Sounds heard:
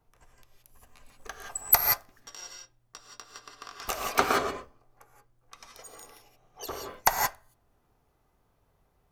squeak